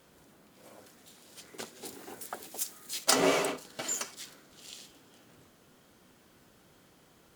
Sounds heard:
car, motor vehicle (road), vehicle